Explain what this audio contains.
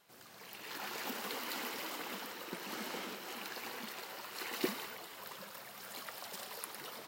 A quiet seaside environment in my childhood city İzmir's Karaburun village. You may hear the seagulls in the distance.